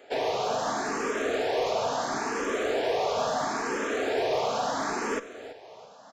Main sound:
fan